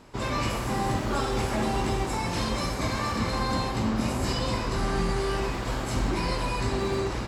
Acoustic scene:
cafe